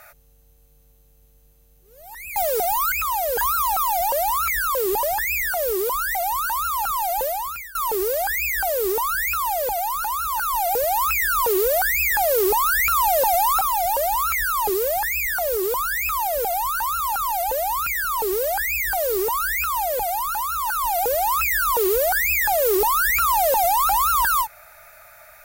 scifihalytys1 - scifi alarm 1
scifi alarm done with clavia nordlead 2 and recorded originally with fostex vf16.
alarm, imaginary, scifi, siren, synthetic